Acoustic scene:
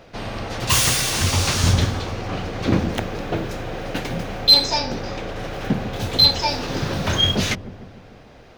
bus